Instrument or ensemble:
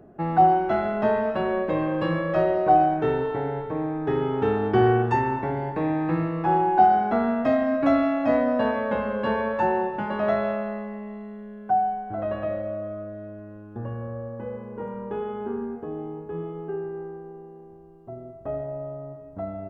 solo piano